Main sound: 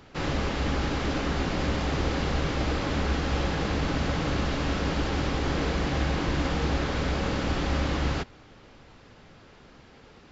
fan